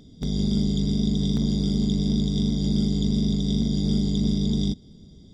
2 dern mix
arc, dull, electric, hum, shok, welder